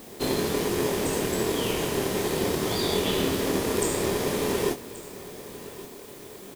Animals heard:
Eastern Wood pewee, Red-eyed Vireo, Veery